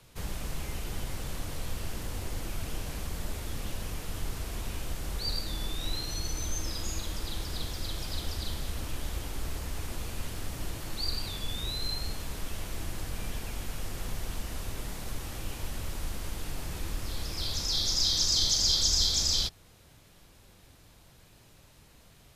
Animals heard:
Black-throated Green Warbler, Eastern Wood pewee, Ovenbird, Red-eyed Vireo